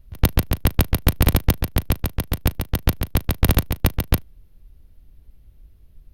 plastikman-pattern-108bpm
glitch, clicks, minimal, 108, plastikman